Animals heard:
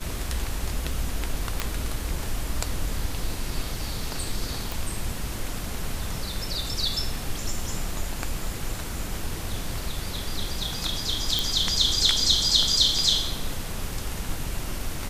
Eastern Chipmunk, Ovenbird